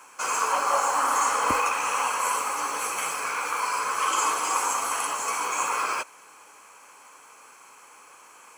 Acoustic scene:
subway station